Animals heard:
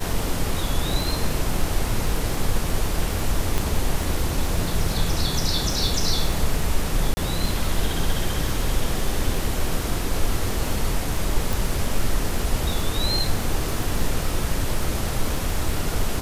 Eastern Wood pewee, Hairy Woodpecker, Ovenbird